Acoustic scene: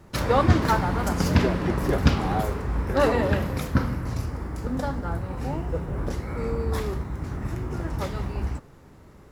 residential area